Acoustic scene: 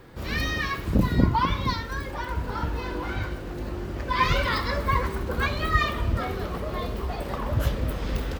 residential area